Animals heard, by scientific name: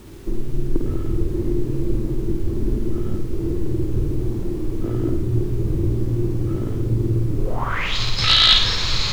Scinax perereca